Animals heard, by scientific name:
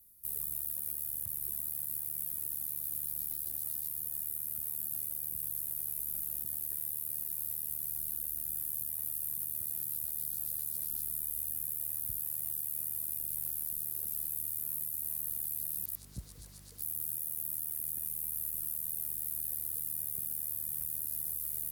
Roeseliana ambitiosa